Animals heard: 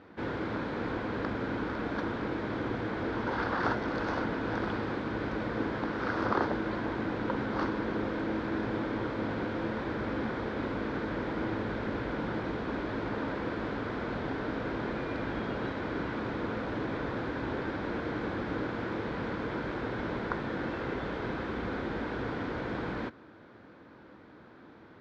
Hermit Thrush